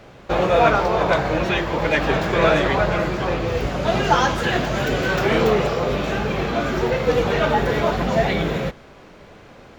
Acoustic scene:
crowded indoor